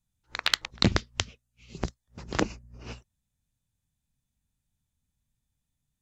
The sounds of bones cracking, and/or breaking.